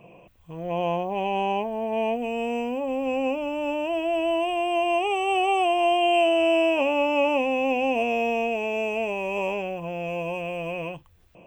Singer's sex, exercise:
male, scales